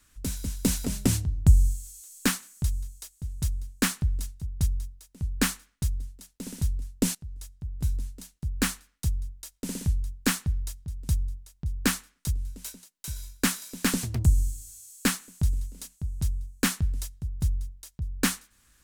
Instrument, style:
drum kit, hiphop